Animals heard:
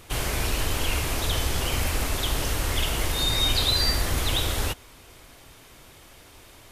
Black-headed Grosbeak, Hermit Thrush